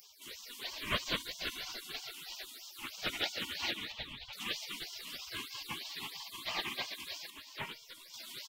Families Playing At The Beach With Children
R.B. Winter State Park, the beach was packed, June 08, 2014. Sound captured across the lake of families having fun.